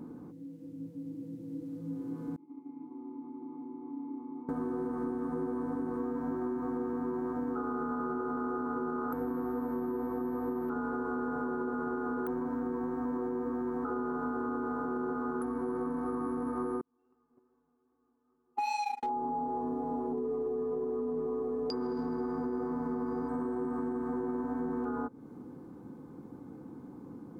Simple space drone made with Roland JD-Xi using digital voices 1 and 2.